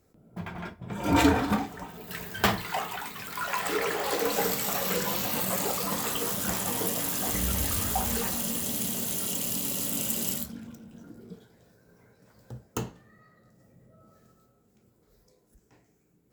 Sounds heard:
light switch, running water, toilet flushing